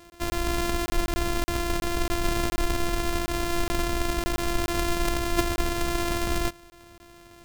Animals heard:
Black-throated Green Warbler, Red-eyed Vireo, Unknown